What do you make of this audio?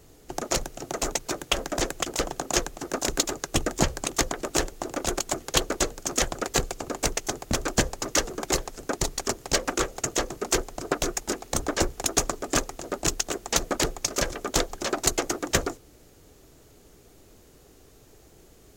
ME2 Percussion
A collection of samples/loops intended for personal and commercial music production. All compositions where written and performed by Chris S. Bacon on Home Sick Recordings. Take things, shake things, make things.
acapella, acoustic-guitar, bass, beat, drum-beat, drums, Folk, free, guitar, harmony, indie, Indie-folk, loop, looping, loops, melody, original-music, percussion, piano, rock, samples, sounds, synth, whistle